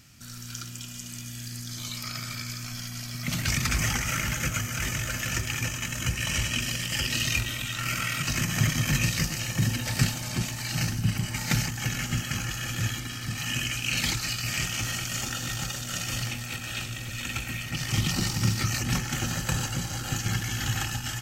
A sink garbage disposal with water running. Numerous pieces of fruit rind were ground up. Some rattling of silverware is also present.